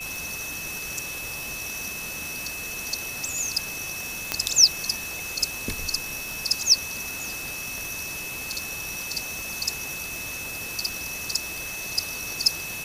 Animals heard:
Western Yellow Wagtail